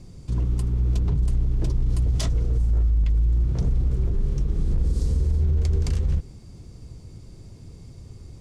This a recording of a Ford Escort 1.4 from 1993, starting up and driving. You can hear a handbrake being released, the whiskers, the turnlights and maybe a little rain. The road sounds wet from the rain. You can also hear me shifting gears, from first to second and third.
Recorded with a TSM PR1 portable digital recorder, with external stereo microphones. Equalized and noise reduced in Audacity.